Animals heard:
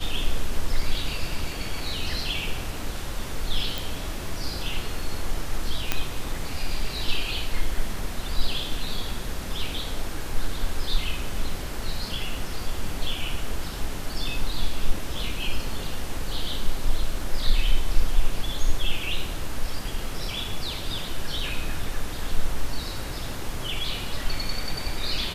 American Robin, Black-throated Green Warbler, Blue-headed Vireo, Red-eyed Vireo